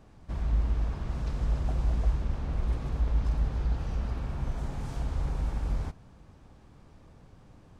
Traffic Light pedestrian Crossing in Bergen, Norway.
Recorded with a Sony PCM-M10